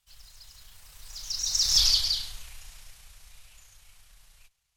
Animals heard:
Black-capped Chickadee, Ovenbird, Red-eyed Vireo